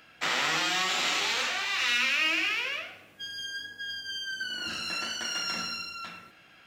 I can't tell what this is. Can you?
A loud squeaky door shutting
Door-shutting, Door-squeak